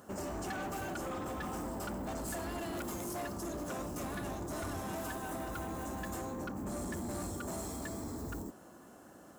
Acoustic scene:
car